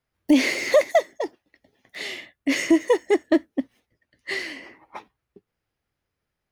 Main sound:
laughter